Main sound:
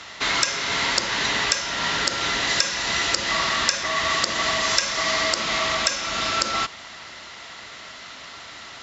valve